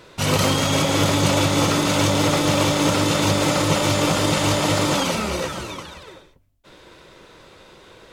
An electric bread slicer.
Recorded with the Fostex FR-2LE and the Rode NTG-3.